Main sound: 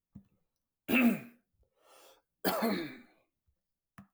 throat clearing